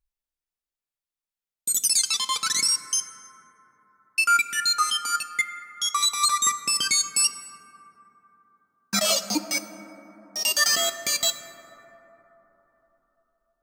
hud/pc sound
Well I made it for my personla project to use it in the holographic scene... Hope it helps somebody.
computer, game, science-fiction